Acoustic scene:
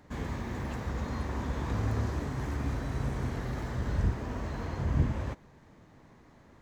street